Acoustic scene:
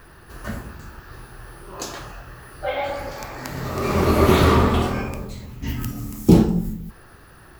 elevator